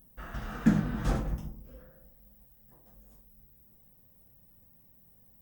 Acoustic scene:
elevator